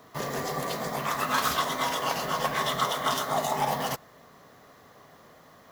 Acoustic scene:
restroom